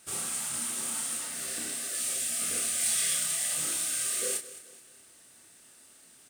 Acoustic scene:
restroom